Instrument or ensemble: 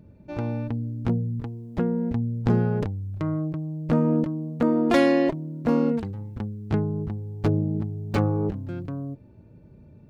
acoustic guitar